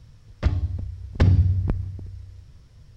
I recorded this sound back in 2002. Hitting something metalish.
hit, metal, soft